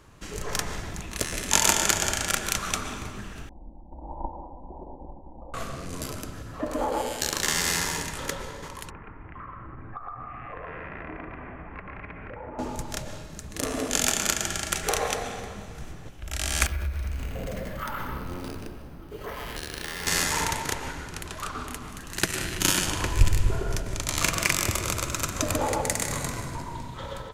Added more elements. phony ocean, I think.